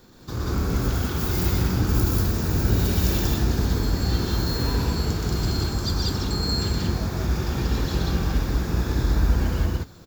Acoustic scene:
residential area